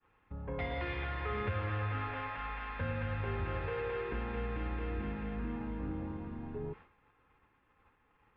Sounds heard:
piano, keyboard (musical), musical instrument, music